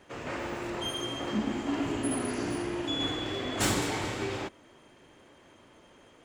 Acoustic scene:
subway station